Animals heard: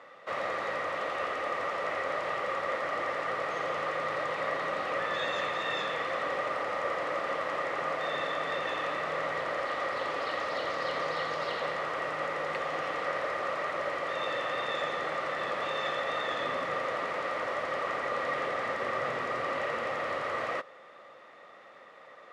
Blue Jay, Ovenbird